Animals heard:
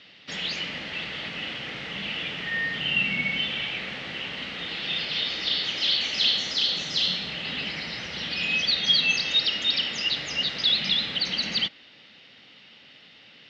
Chestnut-sided Warbler, Hermit Thrush, Indigo Bunting, Ovenbird, Red-eyed Vireo